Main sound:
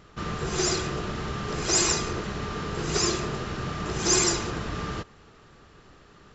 slide rail